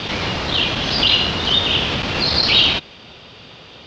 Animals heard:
Red-eyed Vireo